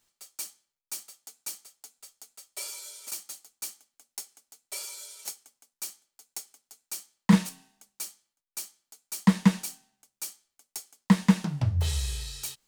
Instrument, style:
drum kit, rock